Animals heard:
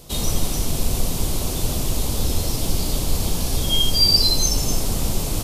Hermit Thrush, Yellow-rumped Warbler